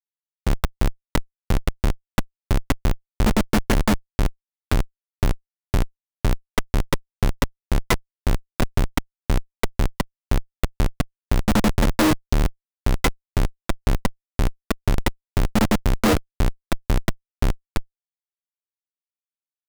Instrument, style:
drum kit, latin